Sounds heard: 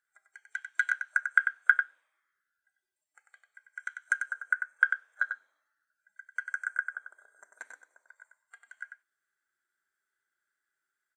tap